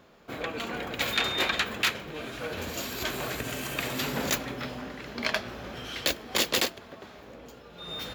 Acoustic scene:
restaurant